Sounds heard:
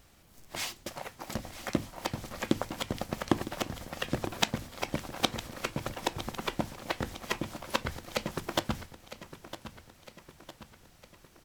run